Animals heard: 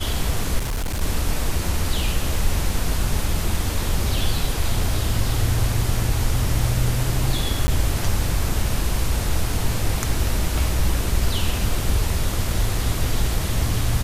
Blue-headed Vireo, Ovenbird